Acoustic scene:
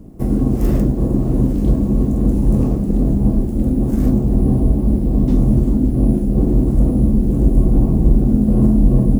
elevator